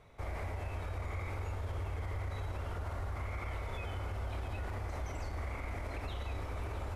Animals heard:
American Robin, Gray Catbird